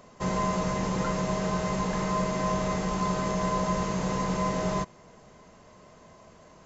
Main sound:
pump